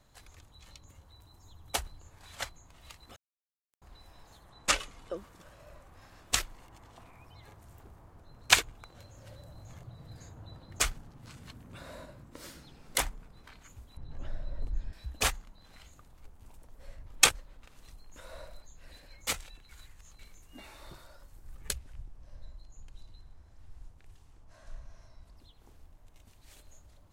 Continuous digging, First couple of seconds are messy, after that should be a clean recording. Birds. Wind. Outdoor digging. Possibly some breathing.
Digging, earth, field-recording, grave, nature